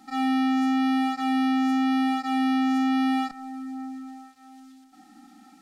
51 synth-reed tone sampled from casio magical light synthesizer